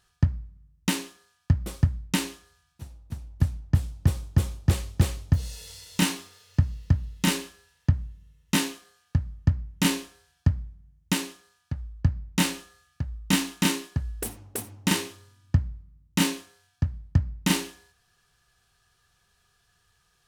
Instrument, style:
drum kit, rock